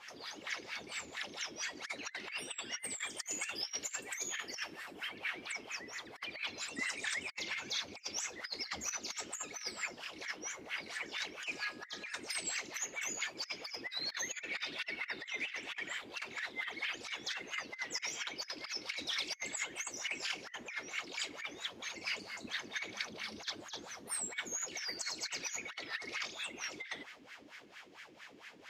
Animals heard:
Amethyst Sunbird